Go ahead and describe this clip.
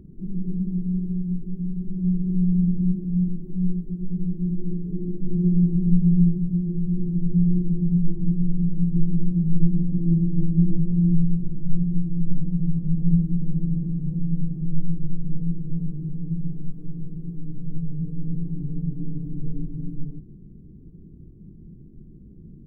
If I made a movie with open space shots, this would be my background. It is originally a rubbing sound, recorded on a Zoom H2, then filtered and slightly stretched. It's great as an ominous background sound.